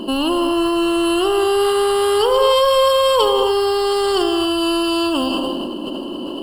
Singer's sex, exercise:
female, arpeggios